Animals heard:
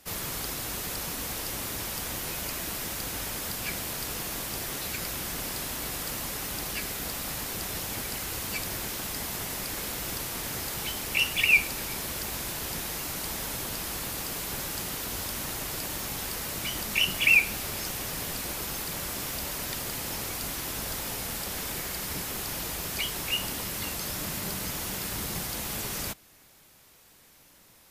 Common Bulbul